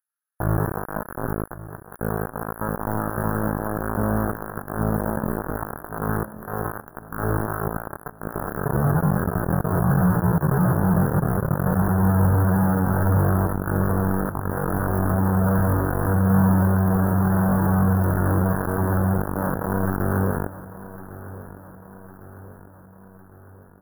Epic music created for various purposes. Created with a synthesizer, recorded with MagiX studio and edited with audacity.